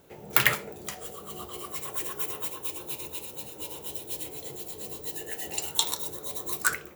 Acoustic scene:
restroom